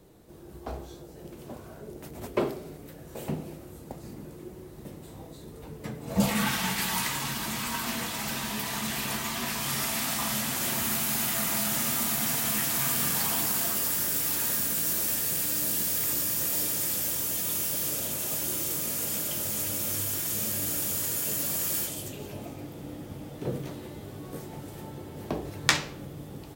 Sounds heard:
footsteps, running water, toilet flushing